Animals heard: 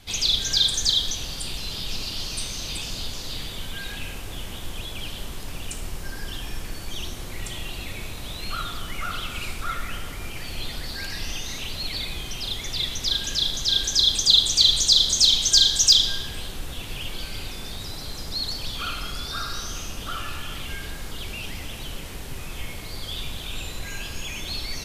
American Crow, Black-throated Blue Warbler, Black-throated Green Warbler, Blue Jay, Brown Creeper, Eastern Wood pewee, Ovenbird, Red-eyed Vireo, Rose-breasted Grosbeak